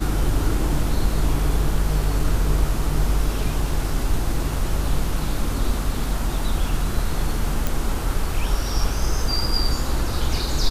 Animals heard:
Black-throated Green Warbler, Eastern Wood pewee, Ovenbird, Red-eyed Vireo